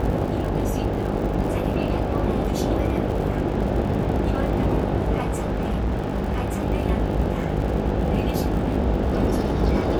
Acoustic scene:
subway